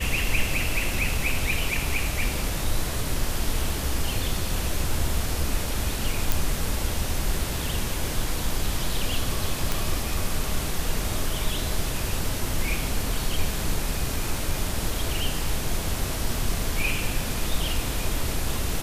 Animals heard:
Great Crested Flycatcher, Red-eyed Vireo